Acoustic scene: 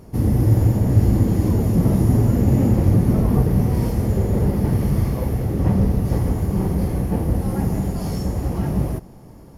subway